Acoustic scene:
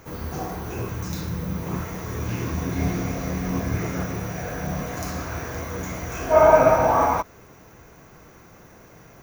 elevator